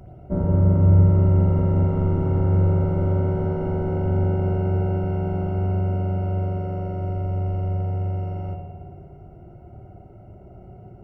Somewhat creepy bass drone made with vst synths. No other processing added.